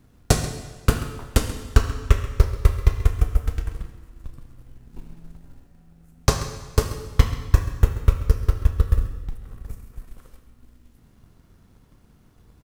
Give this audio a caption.
ball basketball drop
ball bounce basketball drop
drop, basketball, bounce, ball